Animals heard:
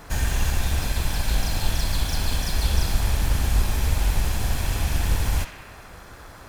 Black-and-white Warbler, Ovenbird, Wood Thrush